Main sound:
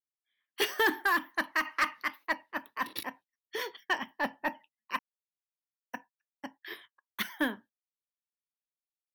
laughter